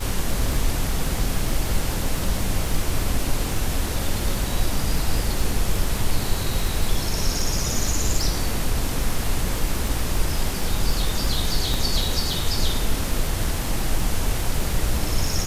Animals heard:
Northern Parula, Ovenbird, Winter Wren